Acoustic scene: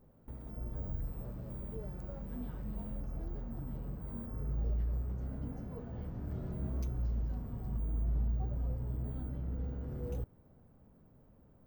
bus